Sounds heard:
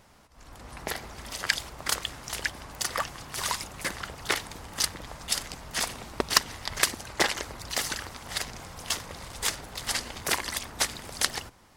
splash and splatter, liquid